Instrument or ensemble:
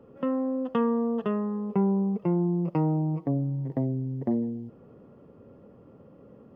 electric guitar